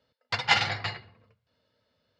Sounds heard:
cutlery and silverware, dishes and pots and pans, domestic sounds and home sounds